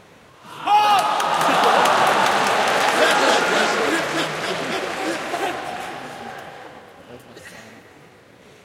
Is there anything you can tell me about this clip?
181106 crowd cheer applaud laugh hall
Crowd Cheer Applaud with laugh in a very big hall